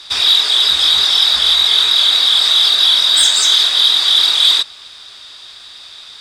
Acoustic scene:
park